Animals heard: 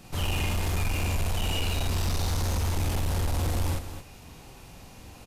American Robin, Black-throated Blue Warbler, Blackburnian Warbler